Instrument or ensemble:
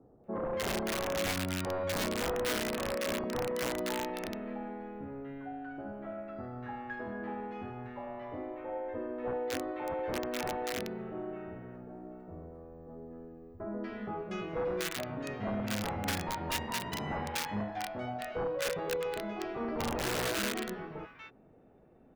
solo piano